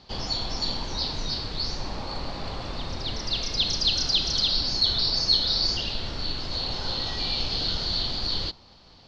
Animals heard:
American Crow, Common Yellowthroat, Eastern Wood pewee, Indigo Bunting, Ovenbird, Red-eyed Vireo, Wood Thrush